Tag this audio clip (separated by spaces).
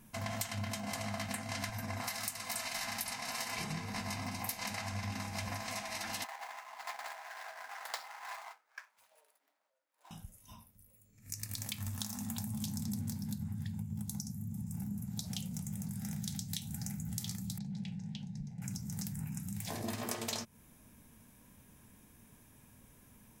tap water